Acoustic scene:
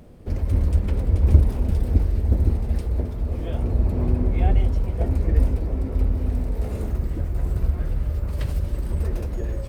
bus